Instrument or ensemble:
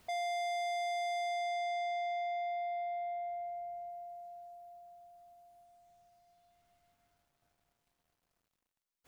vibraphone